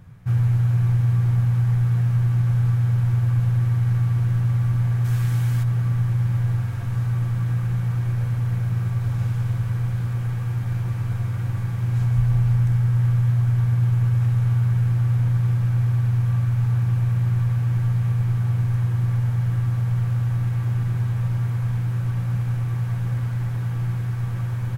short audio file of a ambience inside a large warehouse taken in the early hours of the morning